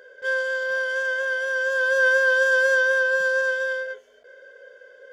The Erhu is a chinese string instrument with two strings. Used software: audacity
Erhu, Violin, Chinese-Violin, Strings